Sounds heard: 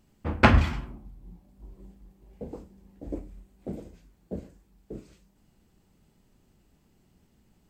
footsteps, wardrobe drawer open close